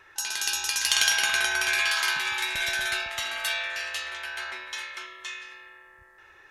Metal object ringing
brush, hits, objects, random, scrapes, taps, thumps, variable